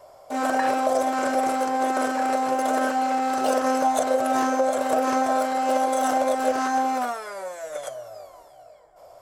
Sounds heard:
domestic sounds and home sounds